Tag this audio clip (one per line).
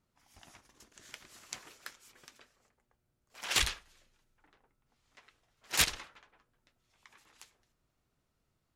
sheet
throw-paper
paper
page